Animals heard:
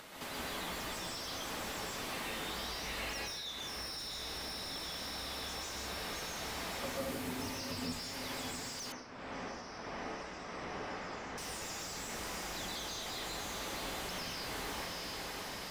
Pale White-eye, Red-headed Weaver